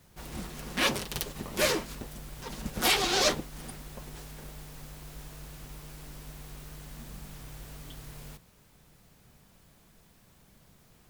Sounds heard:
zipper (clothing), domestic sounds and home sounds